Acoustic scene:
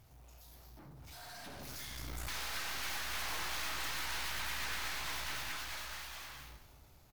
restroom